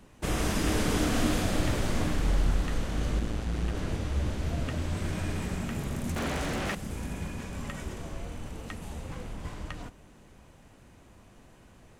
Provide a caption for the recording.
Recording of the audible traffic lights to help blind people in Amsterdam. M-Audio Microtrack with it's own mic.
amsterdam, blind, city, field-recording, traffic, traffic-lights